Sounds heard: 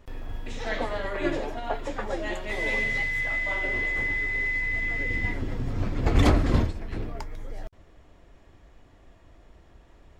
subway and metro and underground, rail transport, vehicle